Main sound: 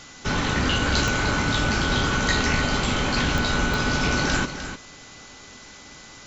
pump